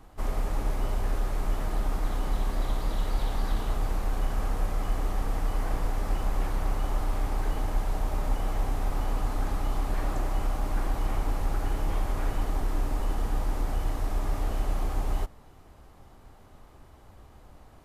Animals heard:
Ovenbird